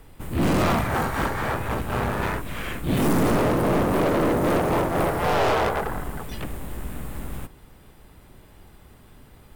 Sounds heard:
laughter, human voice